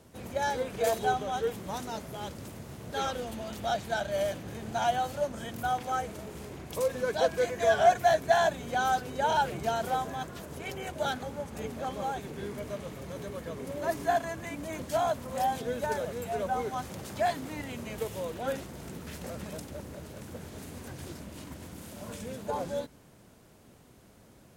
South African University Ambience EXT [University of Johannesburg]